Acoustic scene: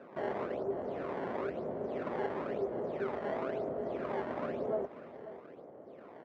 bus